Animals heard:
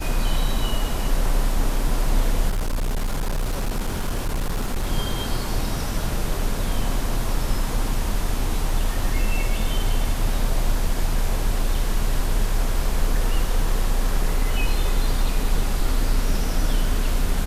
Blue-headed Vireo, Hermit Thrush, Northern Parula, Red-winged Blackbird